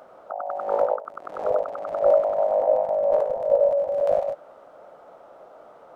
Electric Snaps Synth Drone
ambient, click, resonant, telemetry, synth, snapping